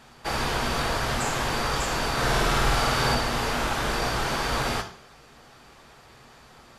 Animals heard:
Rufous-capped Warbler